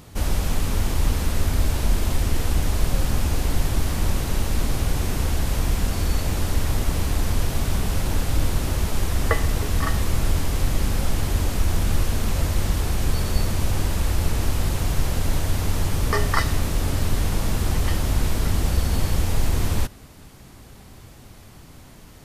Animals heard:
Black-throated Green Warbler